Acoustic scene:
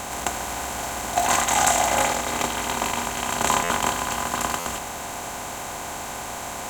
kitchen